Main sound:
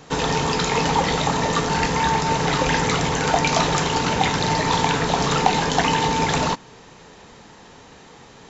pump